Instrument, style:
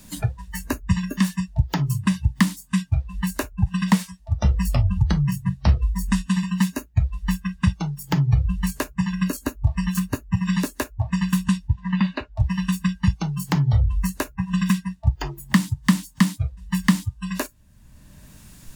drum kit, latin